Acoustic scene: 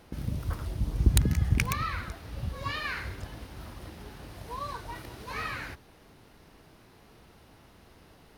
park